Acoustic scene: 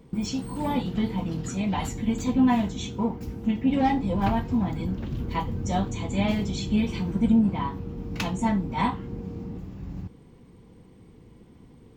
bus